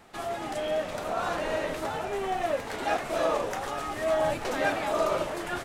Protests on the streets of Kerala, India in January 2019